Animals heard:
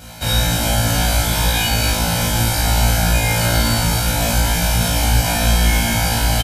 Eastern Wood pewee, Wood Thrush